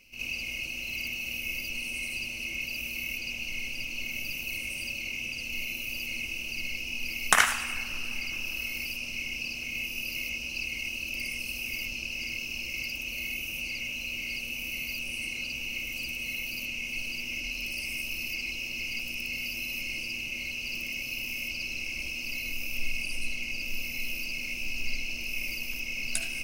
This is a recording of the great outdoors. Some critters sang a song for me after a performance at an outdoor theater in Wisconsin.